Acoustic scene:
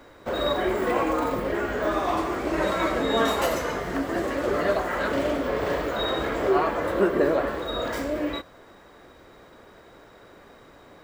subway station